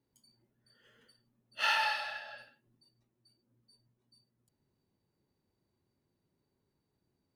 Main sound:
sigh